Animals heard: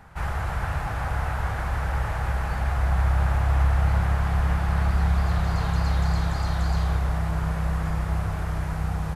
Ovenbird